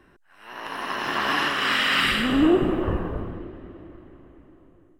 Moaning Vanishing Ghost
Some kind of ghost moaning then vanishing in the air. Human voice and breath processed with a binaural simulator plugin and a slight reverb.
whisper, moan, scary, monster, creepy, whining, moaning, binaural, vanishing